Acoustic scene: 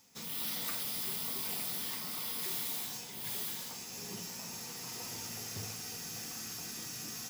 restroom